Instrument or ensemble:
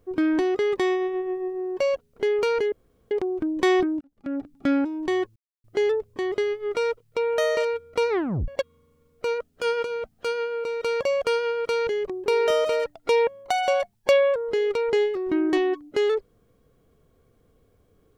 acoustic guitar